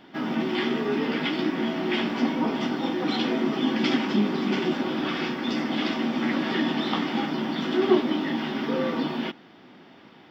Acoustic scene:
park